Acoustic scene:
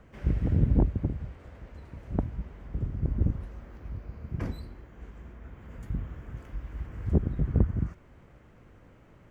residential area